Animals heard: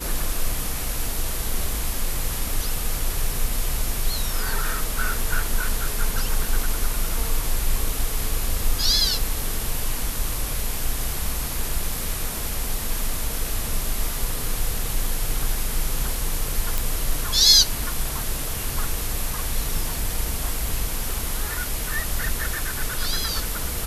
Erckel's Francolin, Hawaii Amakihi, House Finch